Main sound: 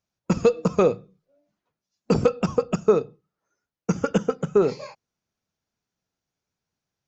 cough